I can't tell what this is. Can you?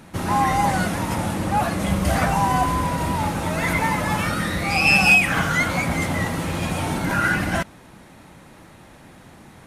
newjersey OC wonderscreams
Screaming at Wonderland Pier in Ocean City recorded with DS-40 and edited and Wavoaur.
ocean-city, ambiance, field-recording, wonderland